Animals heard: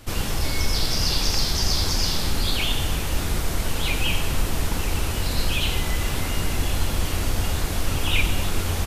Hermit Thrush, Ovenbird, Red-eyed Vireo